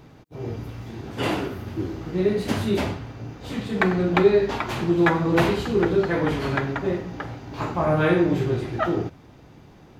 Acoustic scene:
restaurant